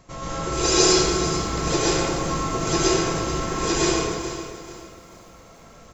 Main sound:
slide rail